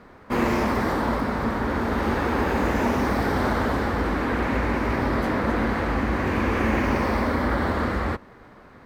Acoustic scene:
street